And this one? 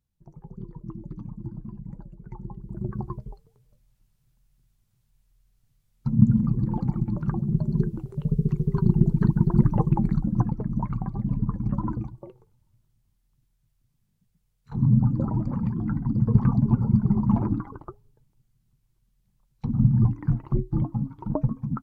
This is an under water recording of some bubbles. I filled up a laundry bin with water, stuck a Sennheisser MD21 (dynamic omnimic) wrapped in a plastic bag in there (under the water level). I pumped bubbles from the bottom of the bin through a bicycle pump. Gear used: MD21 -> M-Audio DMP3 -> Terratec EWX2496. Submission for the EarthFireWindWater contest.